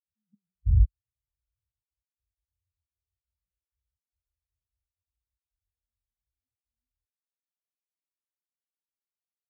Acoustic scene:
park